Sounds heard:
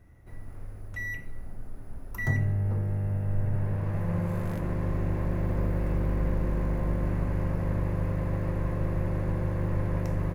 microwave oven, domestic sounds and home sounds